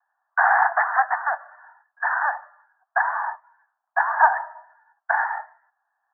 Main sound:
throat clearing